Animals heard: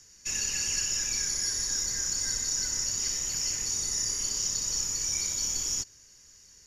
Buff-breasted Wren, Buff-throated Woodcreeper, Goeldi's Antbird, Spot-winged Antshrike, Striped Woodcreeper